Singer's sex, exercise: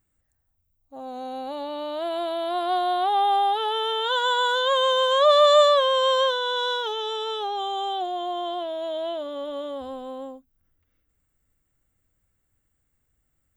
female, scales